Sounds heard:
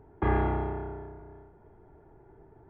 piano, keyboard (musical), musical instrument, music